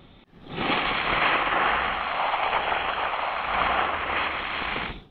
Alien Beast Monster Growling
alien, beast, big, eating, growl, growling, monster, scary, unknown